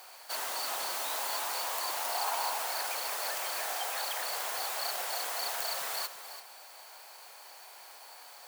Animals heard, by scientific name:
Gryllus campestris